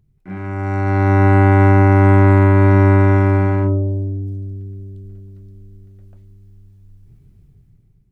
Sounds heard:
bowed string instrument, musical instrument, music